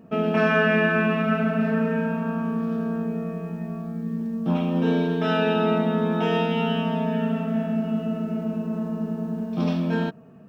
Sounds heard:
guitar, plucked string instrument, musical instrument, music